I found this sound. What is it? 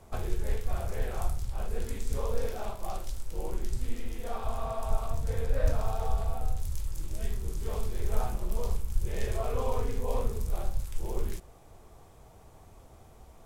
Mexican federal police hymn on rain
hymn, mexico